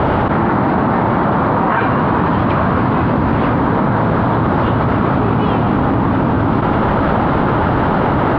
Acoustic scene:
residential area